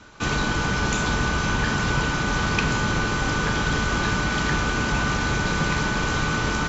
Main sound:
pump